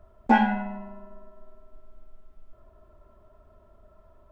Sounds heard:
gong, percussion, musical instrument, music